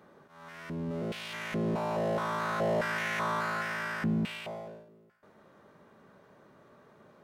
Retro Random Sound 07
Its a bit of melodic tune to it, but its more a effect like a retro machine sound.
Thank you for the effort.